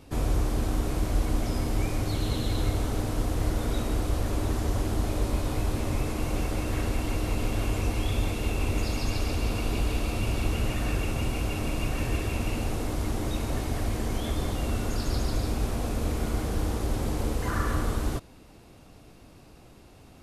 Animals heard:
American Robin, Eastern Towhee, Northern Flicker, Red-bellied Woodpecker